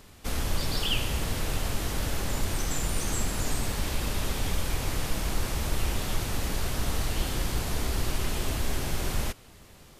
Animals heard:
Blackburnian Warbler, Red-eyed Vireo